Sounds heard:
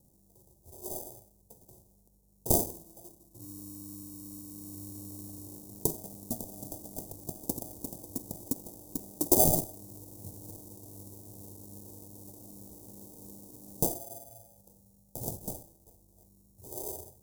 cutlery dishes, microwave